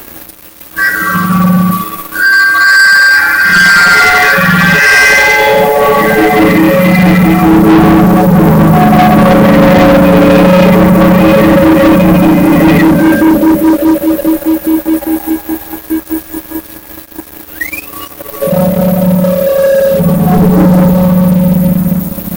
Noise reduction of aeolian guitar played with hair drier